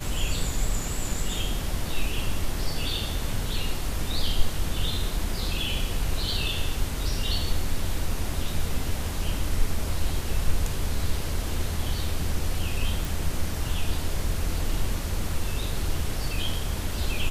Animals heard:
Black-and-white Warbler, Red-eyed Vireo